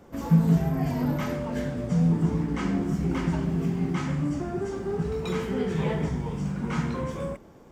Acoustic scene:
cafe